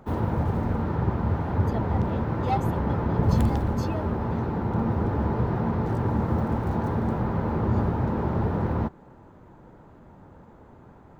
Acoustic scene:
car